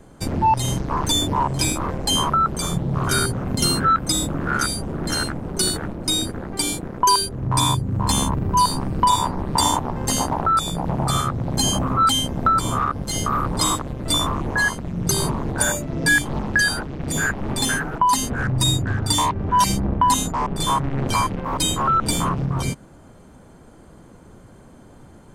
Dial Error
noise, VST, glitch